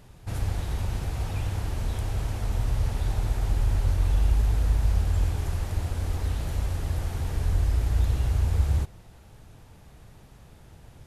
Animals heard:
Red-eyed Vireo